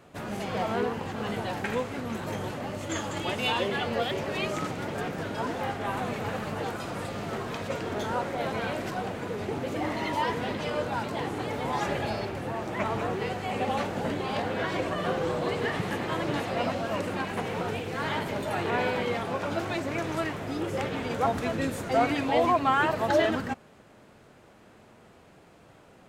Walk around the Piazza Anfiteatro in Lucca, Italy. 2015-04-09.
Recorded with a Zoom H6, XY mic @ 90º setting.
- joaquin etchegoyen